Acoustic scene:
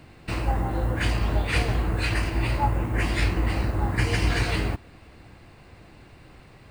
park